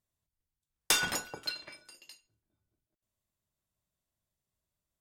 mug breaking
mug, shattering, breaking, coffee